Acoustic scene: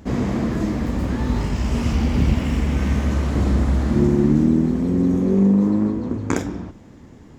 street